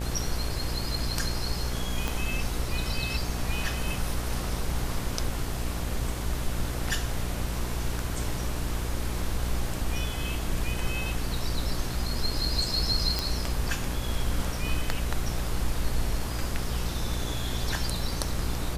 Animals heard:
Blue Jay, Magnolia Warbler, Red Squirrel, Red-breasted Nuthatch, Winter Wren, Yellow-rumped Warbler